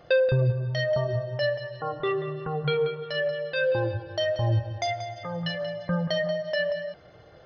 A softsynth riff i created using f.l. studio 6.
140-bpm, bass, progression, phase, hard, drumloop, melody, distorted, 150-bpm, flange, distortion, beat, trance, sequence, pad, techno, synth, drum, bassline, strings